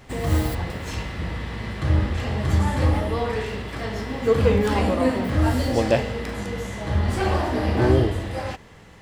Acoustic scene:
cafe